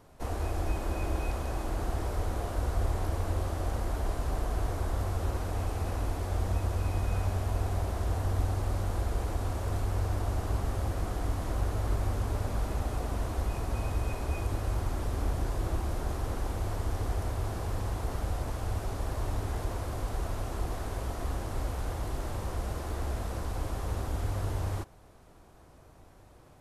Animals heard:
Tufted Titmouse